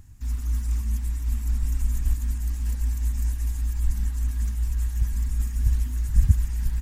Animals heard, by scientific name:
Chorthippus apricarius